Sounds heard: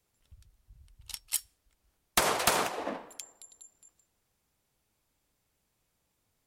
gunshot and gunfire, explosion